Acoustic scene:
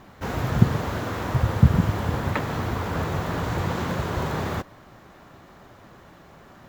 residential area